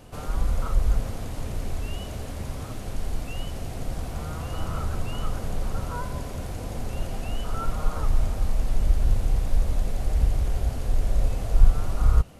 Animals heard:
Canada Goose